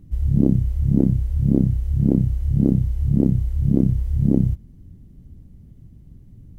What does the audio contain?
Tention Builder
a slow bass wobble. sound created on my Roland Juno-106